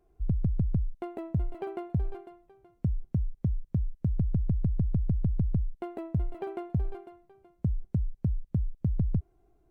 shimmer and stumble
Once again, the name says it all. A little shimmering and a little stumbling. Please enjoy won't you.